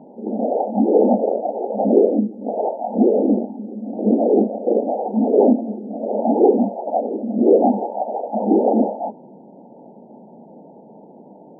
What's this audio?
A heart sonogram…but the patient doesn't seem to be human. Sample generated via computer synthesis.
Beat, Weird, Synthetic, Sonogram, MRI, Alien, Strange, Sci-Fi, Heart, Inhuman